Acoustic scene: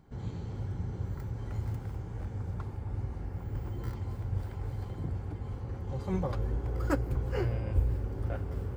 car